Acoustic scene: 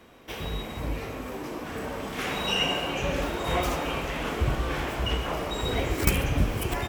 subway station